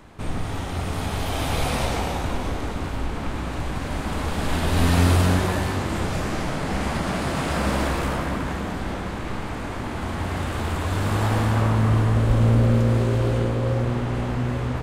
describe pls
crossroad Jukova st. - Dumskaya st. (Omsk)
Crossroad on Jukova - Dumskaya streets at 02pm. Noise of cars. Omsk, Russia. Recorded 25.09.2012.
street, cars, traffic, crossroad, Omsk, noise, city, trafficlight, Russia